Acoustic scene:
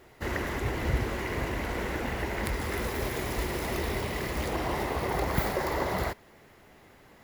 park